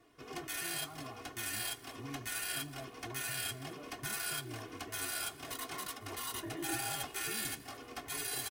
cash register printout
A cash register prints out receipts for the day. There's a bit of low background voices. Recorded with Sennheiser 416 to Fostex PD-6.
business-ambience, cash-register, continuous, field-recording, machine, mono, printout